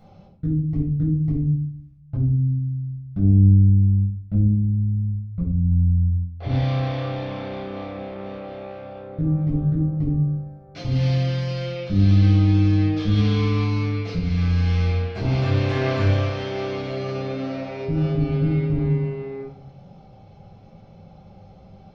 Music I made in GarageBand for something called Victors Crypt. Use it if you wanna. Get a feeling this could work for something spooky and mysterious. Hope you like it!
anxious, atmos, background-sound, bogey, creepy, drama, dramatic, evil, frightful, ghost, Gothic, grisly, haunted, hell, horror, imaginair, macabre, nexpectedly, nightmare, phantom, scary, shady, sinister, spectre, spooky, suspense, terrifying, terror, thrill, weird